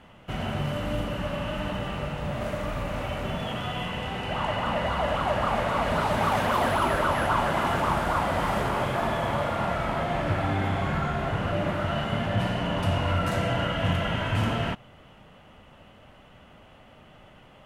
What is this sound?
Bangkok 2014 Shutdown
Recording taken on the street in Bangkok during 2014 shutdown demonstrations.
2014, Bangkok, Demonstrations, Street, Thailand